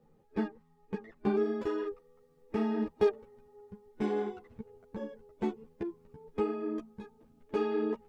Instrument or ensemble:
acoustic guitar